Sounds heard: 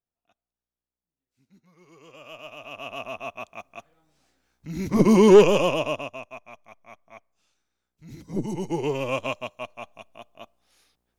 laughter, human voice